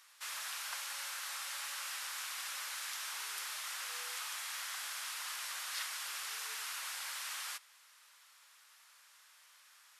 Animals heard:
White-tipped Dove